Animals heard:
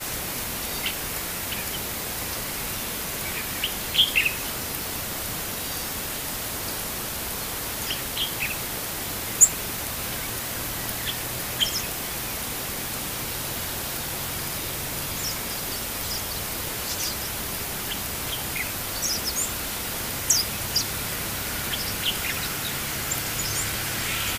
Common Bulbul, Red-cheeked Cordonbleu